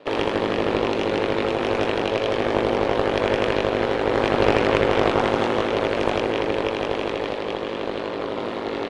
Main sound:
lawn mower